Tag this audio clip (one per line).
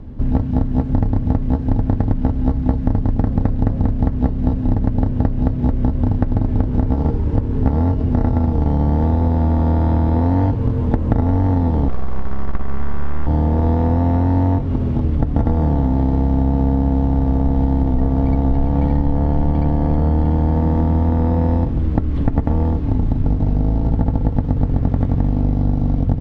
exhaust
field-recording
motorcycle
on-board
taxi
Thailand
tuk
various